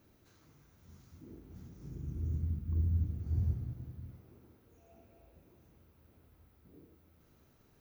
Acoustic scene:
elevator